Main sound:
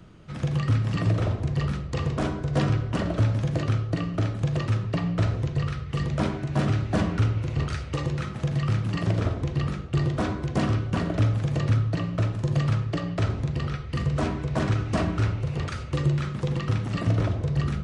drums